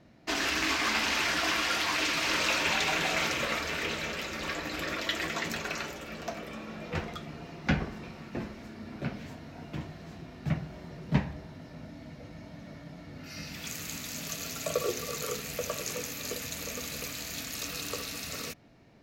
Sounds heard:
footsteps, running water, toilet flushing